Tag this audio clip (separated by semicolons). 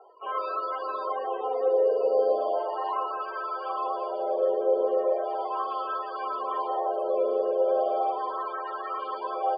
Multisample; Binaural; Synth; Texture; Ringmod